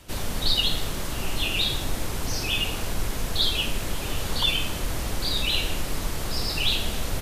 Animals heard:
Red-eyed Vireo